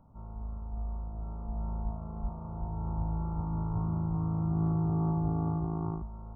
ambient bass A note
experimental, ambient, divine, pad